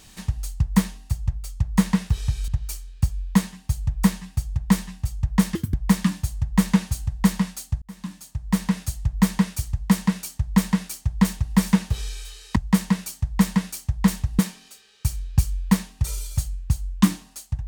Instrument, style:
drum kit, rock